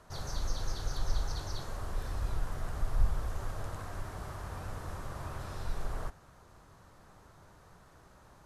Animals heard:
Gray Catbird, Swamp Sparrow